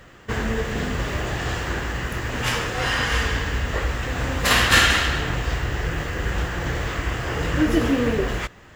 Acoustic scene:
restaurant